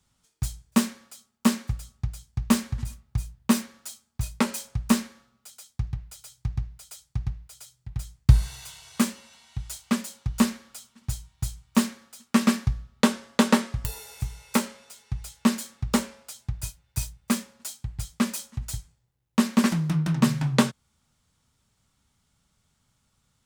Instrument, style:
drum kit, rock